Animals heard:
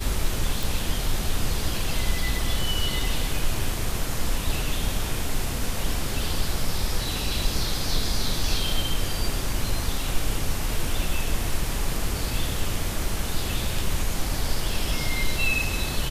Black-throated Green Warbler, Hermit Thrush, Ovenbird, Red-eyed Vireo